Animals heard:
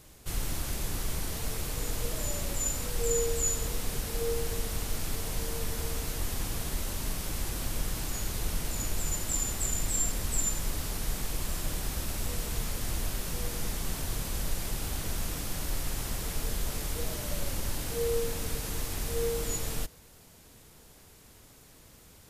Golden-crowned Kinglet, Mourning Dove